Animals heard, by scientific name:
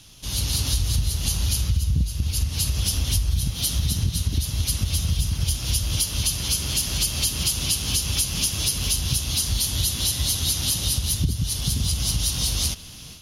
Cryptotympana takasagona